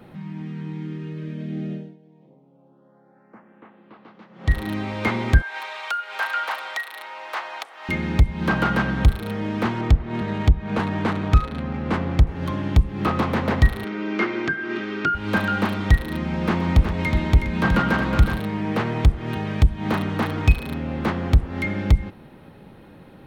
Happy Hip Hop Beat
background, beat, drum-loop, groovy, happy, hip-hop, hopeful, lo-fi, lofi, loop, loops, music, quantized, song, strings, vintage, vinyl